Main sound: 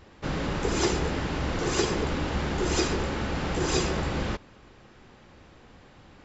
slide rail